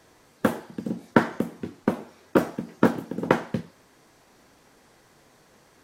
cedar chest 01 126bpm
This is a sample of me banging on a cedar chest in my living room. I recorded this sample using the Voice Memos app on my iPhone 4.